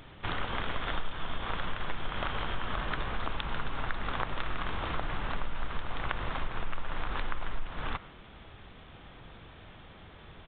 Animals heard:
Hairy Woodpecker